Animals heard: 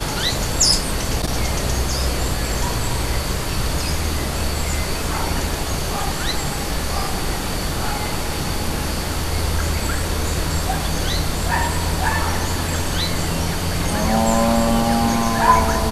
Azara's Spinetail